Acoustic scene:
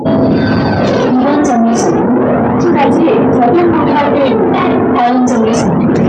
bus